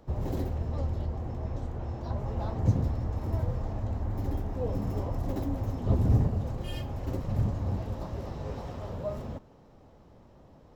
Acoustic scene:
bus